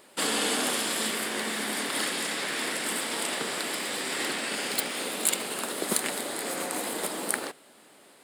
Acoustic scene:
residential area